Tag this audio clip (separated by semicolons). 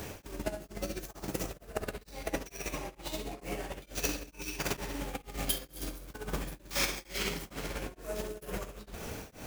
busy; crowded